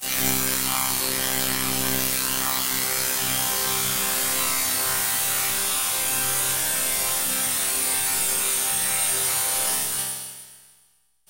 Granulated and comb filtered metallic hit
comb, grain